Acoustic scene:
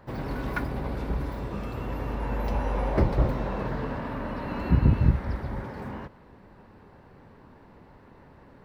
street